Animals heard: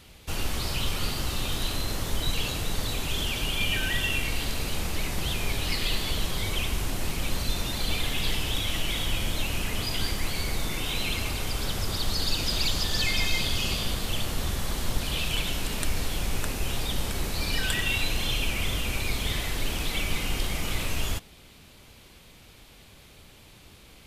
Blackburnian Warbler, Eastern Wood pewee, Ovenbird, Red-eyed Vireo, Rose-breasted Grosbeak, Veery, Wood Thrush